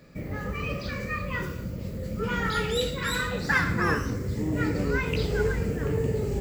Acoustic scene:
park